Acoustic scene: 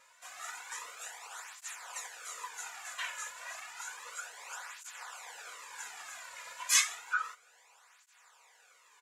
restroom